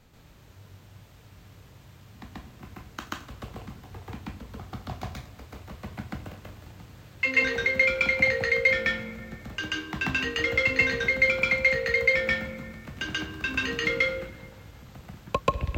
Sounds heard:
keyboard typing, phone ringing